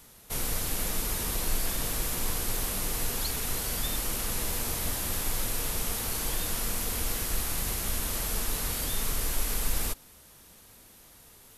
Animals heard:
Hawaii Amakihi